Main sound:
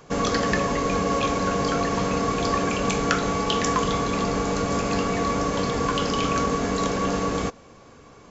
pump